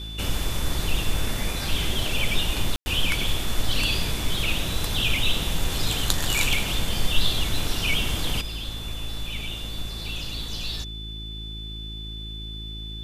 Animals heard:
Eastern Wood pewee, Ovenbird, Red-eyed Vireo